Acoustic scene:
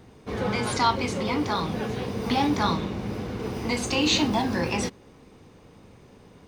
subway